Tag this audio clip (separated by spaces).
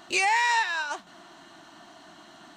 vocalization random male